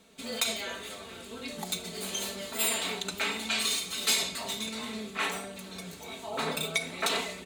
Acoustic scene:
restaurant